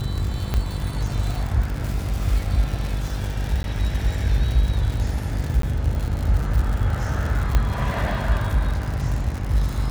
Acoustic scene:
car